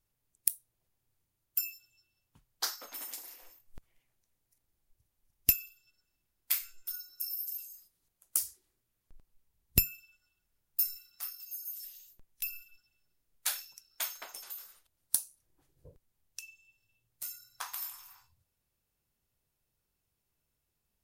Tire gauge pin ringing and clicks
Me playing around with a belt clip on a tire gauge my dad gave me. The sounds are of me taking it off and putting it back on. Recorded autolevel via TASCAM DR-07 MkII XY pattern.
Potential uses
- Grenade pins
- Firing pins on firearms (the clicking sound)
- M1 Garand clips if you're desperate in a WWII flick for school
- Possibly reverb trails for gunfire
firearm, firing, floor, grenade, gun, military, pin, pistol, rifle, tascam, throw, weapon, wood